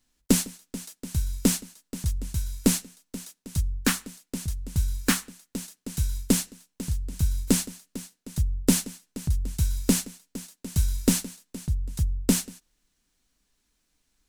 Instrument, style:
drum kit, funk